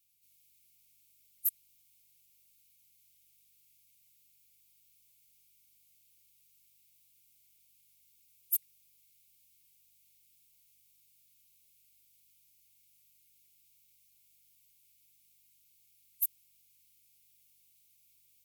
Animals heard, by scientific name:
Poecilimon ornatus